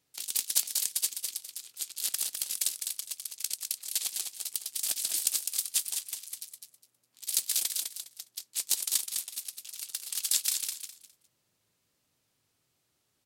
FX WOODEN SNAKE TOY SHAKING
Wooden snake toy, shaking it around, makes a rattling percussive effect. Recorded with a Tascam DR-40
shake, toy